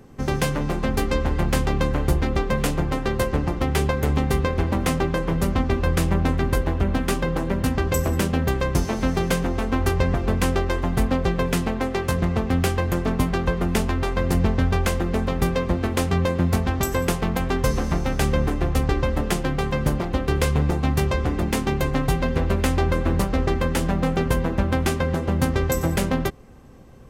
Mysterious Things (Indefinite table remix)
Thank you for listening.
My recording studio is basically a computer with a controller keyboard and a MK3 Micro. All sounds and instruments are created with Virtual Studio Technology (VST) plugins. I do my best to master the recordings I upload, but some of the older recordings lack mastering.
Sound library: Native Instruments KOMPLETE 13 ULTIMATE Collector’s Edition. U-He Diva.
Sequencer: Native Instruments Maschine or Waveform.
Mastering: iZotope plugin.
This results in a high-pitched squeaking sound in the audio.
audiolibrary, slow, melancholic, podcast-music, music, intro, cinematic, sad, inspiring, background, repetition, piano, positive, loopable, vlogmusic, movie, film, outro, finale, podcast